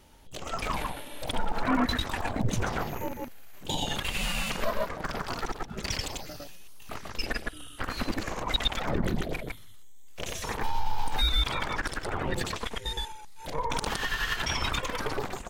Created a module chain with the intention of generating something "inhuman". "weird sounds" initial render, "weirder sounds" adjusted with additive synth elements toned down, "weirdest sounds" I realized I could open a portal to hell by focusing on one modulation path after the previous adjustments.
shriek, sfx, modulation, alien, sound-effect, flutter, demonic, screech, hiss, groan, squeak, space, digital, beep, monster, evil, whisper, tech, sci-fi, laugh, noise, synth, grunt, additive, creak, animal, breath, squeal, chirp, murmur